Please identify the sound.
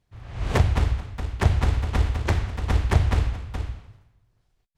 Royal Beat (At 140 bpm)
beat, rhythm, claps, march, lmms, loop, drum